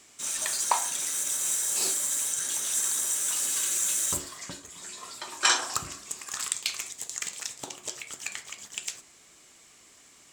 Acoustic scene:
restroom